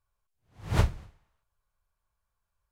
VS Short Whoosh 6
Short Transition Whoosh. Made in Ableton Live 10, sampler with doppler effect.